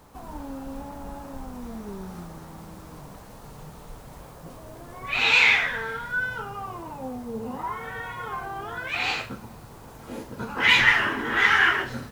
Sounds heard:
hiss, cat, domestic animals and pets, animal